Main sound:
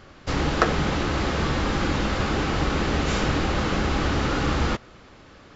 valve